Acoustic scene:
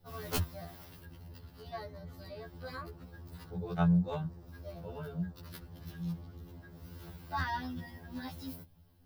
car